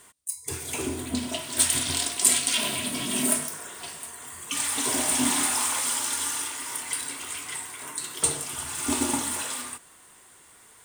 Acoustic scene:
restroom